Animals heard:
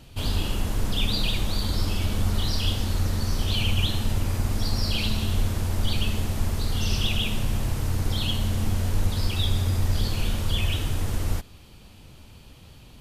Black-throated Green Warbler, Red-eyed Vireo